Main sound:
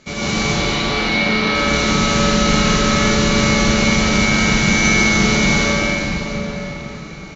pump